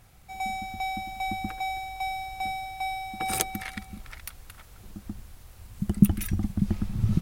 Various Int. Car Noises
Car noises. Dings, windows, door open close
door, close, window, open, car, dink